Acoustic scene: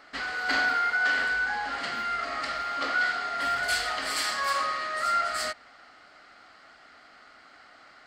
cafe